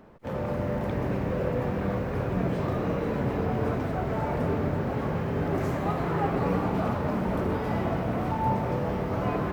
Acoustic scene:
crowded indoor